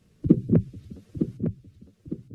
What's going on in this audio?
heart-2 remix
Hearts, table, finger, my